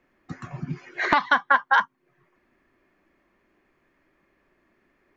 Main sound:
laughter